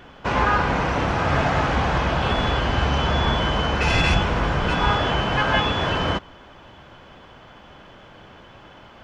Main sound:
truck